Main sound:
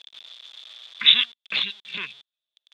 throat clearing